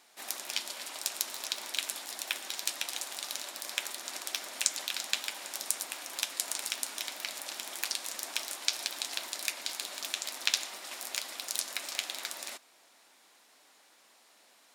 AMB M City Rain Courtyard
This is rain falling in the courtyard of my apartment building.
Recorded with: AT 4073a, Sound Devices 702t
city, splash, splatter, water